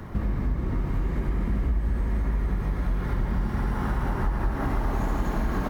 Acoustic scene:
car